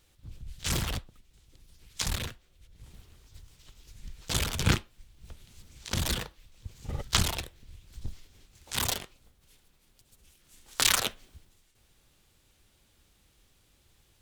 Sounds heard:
tearing